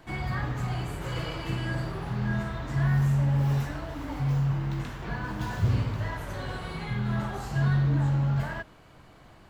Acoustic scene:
cafe